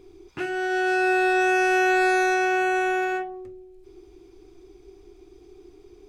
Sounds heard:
bowed string instrument, musical instrument, music